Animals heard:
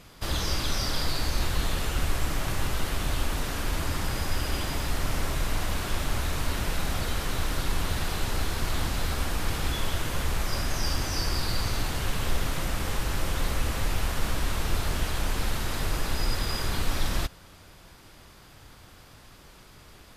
Black-throated Green Warbler, Louisiana Waterthrush, Ovenbird